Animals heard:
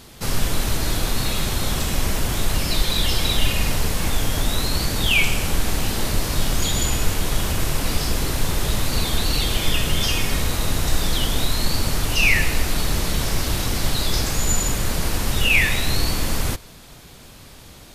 Black-capped Chickadee, Eastern Wood pewee, Ovenbird, Veery